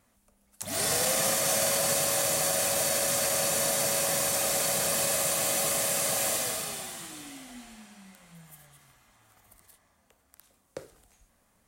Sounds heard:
footsteps, vacuum cleaner